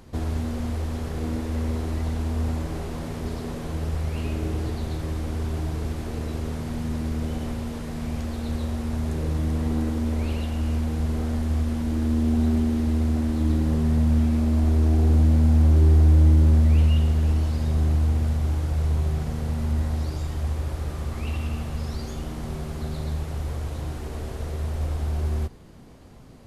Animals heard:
American Goldfinch, Great Crested Flycatcher